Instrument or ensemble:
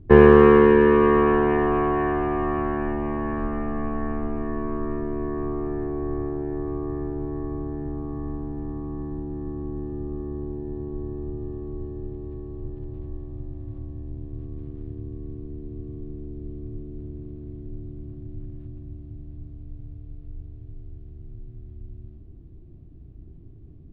grand piano